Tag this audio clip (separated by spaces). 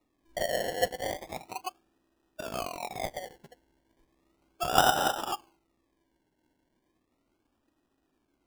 moan groan